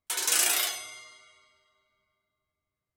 mar.gliss.resbars.updn3
Sample of marimba resonance pipes stroked by various mallets and sticks.
pipes, gliss, marimba, resonance